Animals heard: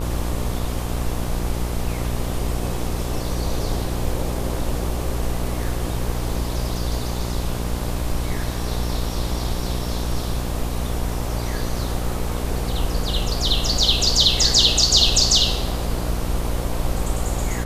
Chestnut-sided Warbler, Ovenbird, Unknown, Veery